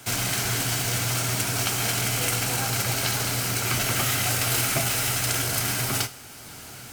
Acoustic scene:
kitchen